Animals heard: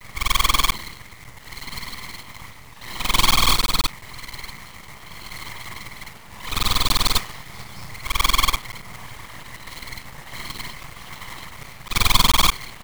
Common Yellowthroat, Gray Catbird